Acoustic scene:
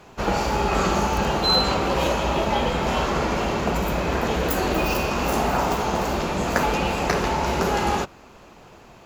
subway station